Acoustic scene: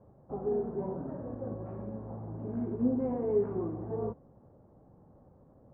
cafe